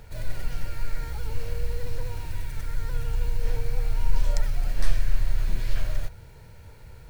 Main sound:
mosquito